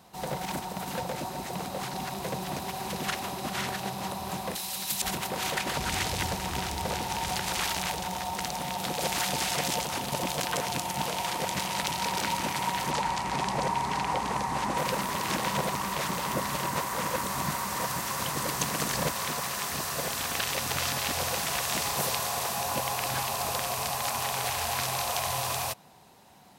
a sound model aims at simulating a conflagration, the inner microsound world of wood objects and vegetation while burning up in the fire and flames. main sound sources were processed microphone recordings, pulse-wave oscillators and filtered noise. i used a dynamic mic to record various objects such as aluminium foil when rubbed against the microphone, paper wrinkles and stone crackles. these went through a bank of modulated filters, distortion, ring modulation, granular processing and some high EQ tunings. different results from the processing were selected and layered on top of each other. envelopes were applied per each layer.
a soundscape layer (in the background) was basically created with bandpass-filtered white noise, freq-modulated sinewaves and chorusing oscillators. these went through a bank of fixed frequency resonators and multiplied with envelopes.
synthesis and processing were done in PD, additional editing/tweaking in Peak and Cubase.
competition, field-recording, fire, noise, processed, sound-design